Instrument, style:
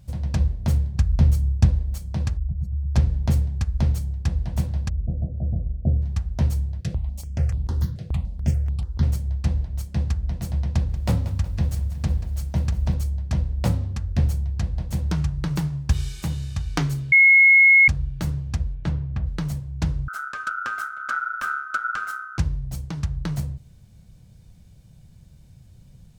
drum kit, jazz